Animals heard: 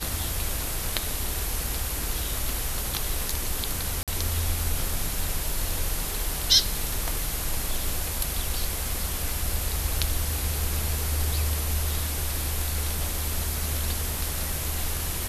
Hawaii Amakihi